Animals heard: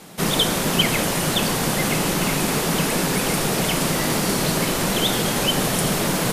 Black-headed Grosbeak